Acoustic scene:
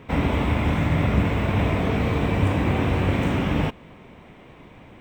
street